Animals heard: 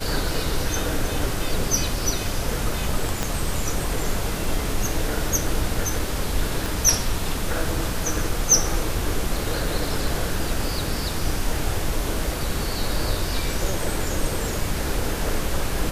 Black-throated Blue Warbler, Blackburnian Warbler, Magnolia Warbler, Red Squirrel, Red-breasted Nuthatch